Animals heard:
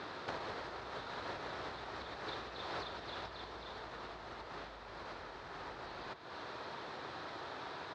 Ovenbird